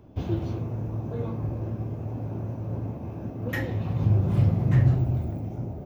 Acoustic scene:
elevator